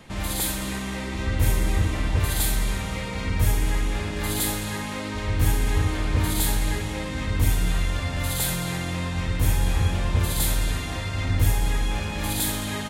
An intense Orchestral piece. Loop was created by me with nothing but sequenced instruments within Logic Pro X.
epic, loop, song, strings